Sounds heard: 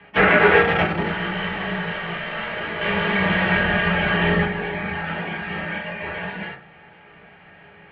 engine starting, car, motor vehicle (road), vehicle, engine